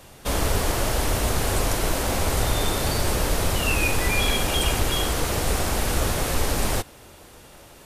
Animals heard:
Hermit Thrush